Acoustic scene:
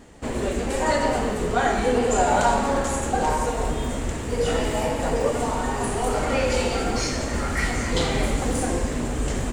subway station